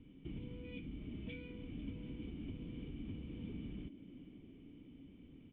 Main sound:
slide rail